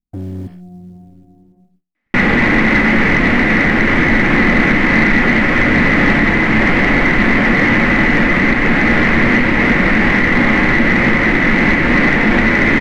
This is a sound of a laser gun over heating